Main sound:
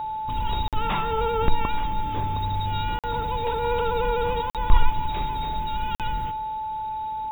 mosquito